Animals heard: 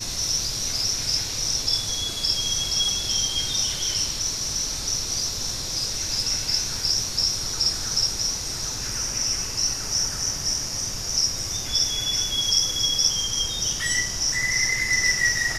Amazonian Grosbeak, Black-faced Antthrush, Buff-breasted Wren, Thrush-like Wren